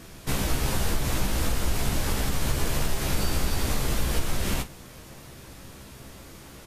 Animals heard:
Black-throated Green Warbler